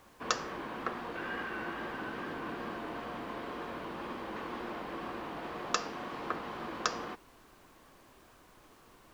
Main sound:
valve